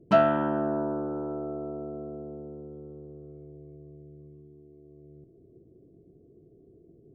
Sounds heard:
acoustic guitar, guitar, plucked string instrument, musical instrument, music